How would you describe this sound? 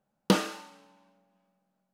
Drumkit using tight, hard plastic brushes.